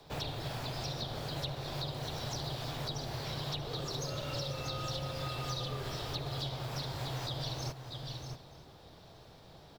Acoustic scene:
park